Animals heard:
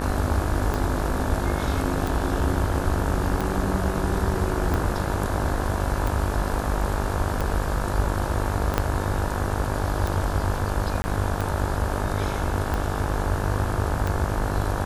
Common Grackle